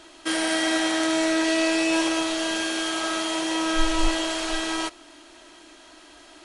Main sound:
vacuum cleaner